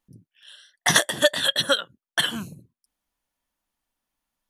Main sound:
cough